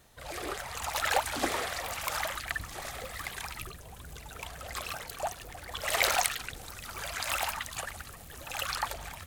dramalj croatia beach
Recorded on the beach of Dramalj, Croatia at around midnight, on 2007-06-25. You can hear the water lashing the rocks and some city noise. This sample is made from about 7 separate recordings.
Location (recordings were made around here, but at night):
Recorded using Rode NT4 -> custom-built Green preamp -> M-Audio MicroTrack. Unprocessed.